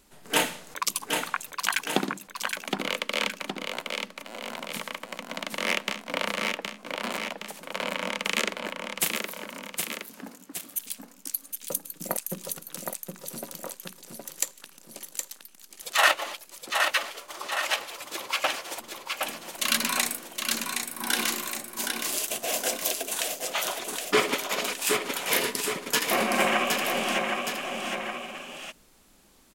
Formatted for use in the Makenoise Morphagene eurorack module. These live acoustic recordings i made with a Sony PCM M10 around my house / farm in Thailand. They concentrate on the percussive hits, scrapes, cuts, frogs, insects, water wells, metal farm things, gongs, railings, fans, crushed snail shells, creaks, dogs, drips and clicks. Useful for musique concrete artists.